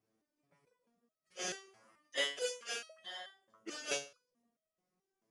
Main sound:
sniff